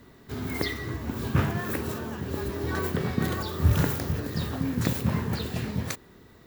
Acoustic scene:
residential area